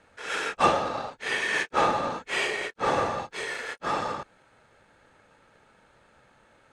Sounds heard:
breathing, respiratory sounds